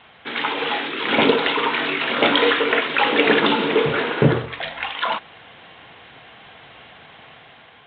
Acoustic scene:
restroom